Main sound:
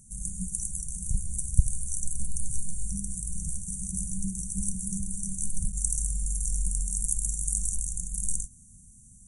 rain